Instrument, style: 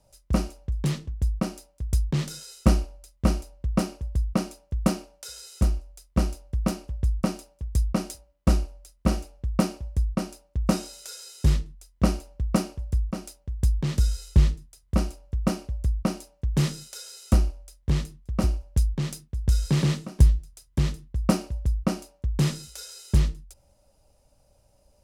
drum kit, neworleans